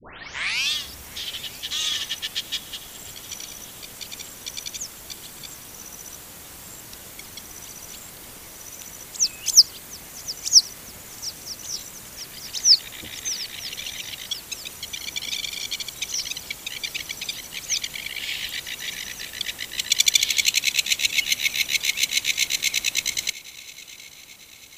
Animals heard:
Blacksmith Lapwing, Egyptian Goose, Western Yellow Wagtail